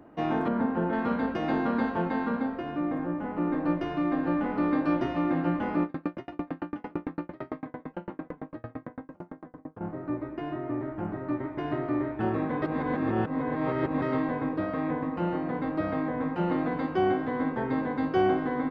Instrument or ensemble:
solo piano